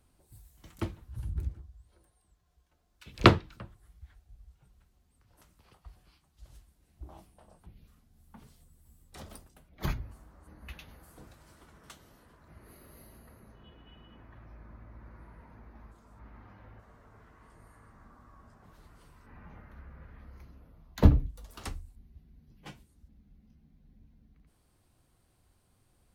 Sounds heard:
footsteps, wardrobe drawer open close, window open close